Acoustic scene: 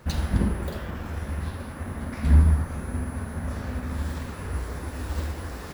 elevator